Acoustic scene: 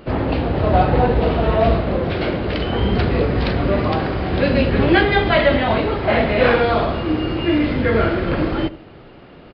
subway station